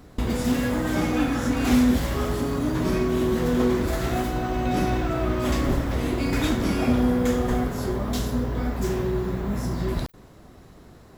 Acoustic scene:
cafe